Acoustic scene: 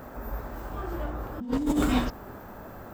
elevator